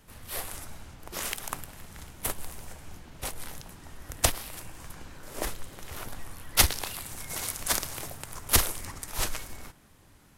Walking on gravel and leaves in the forest